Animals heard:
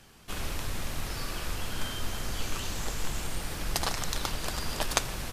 Black-throated Green Warbler, Blackburnian Warbler, Hermit Thrush, Red-eyed Vireo